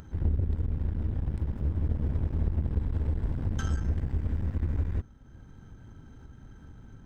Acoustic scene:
car